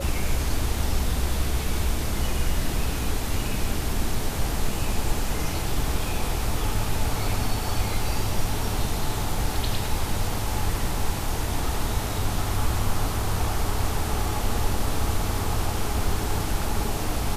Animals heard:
American Robin, Black-throated Green Warbler, Wood Thrush